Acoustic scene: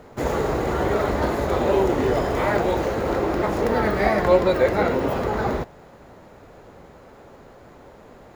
crowded indoor